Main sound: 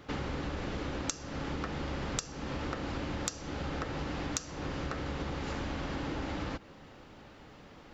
valve